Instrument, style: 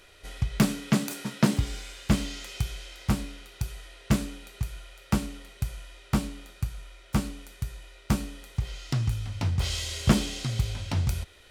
drum kit, rock